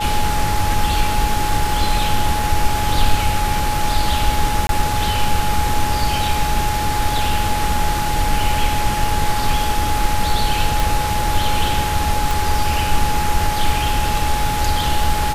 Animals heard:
Red-eyed Vireo